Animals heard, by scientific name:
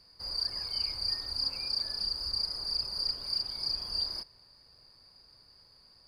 Gryllus campestris